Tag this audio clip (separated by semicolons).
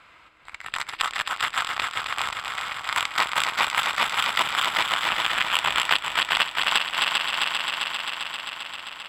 MTC500-M002-s13; glass